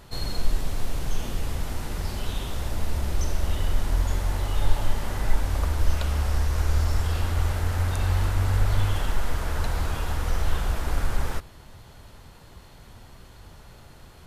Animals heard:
Eastern Wood pewee, Northern Parula, Red-eyed Vireo